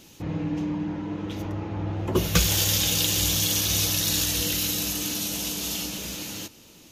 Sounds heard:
footsteps, microwave, running water